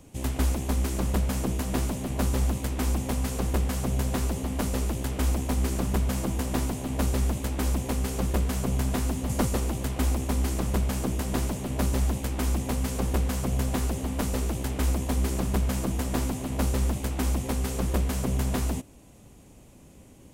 hope u like it did it on ableton live the beat and tune :D